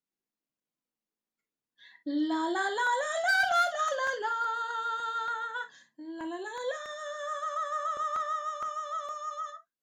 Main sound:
sigh